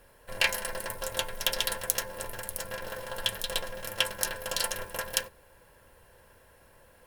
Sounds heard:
sink (filling or washing), water tap and faucet, domestic sounds and home sounds